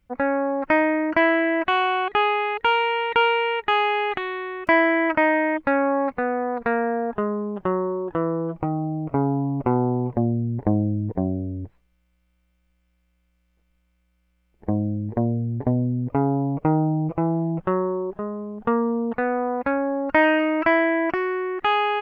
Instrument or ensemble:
electric guitar